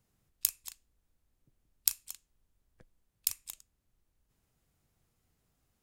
13FMokroluskyT stipani listku
chatter, ticket, boat